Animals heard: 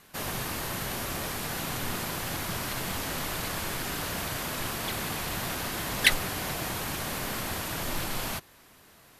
Gray-crowned Rosy-Finch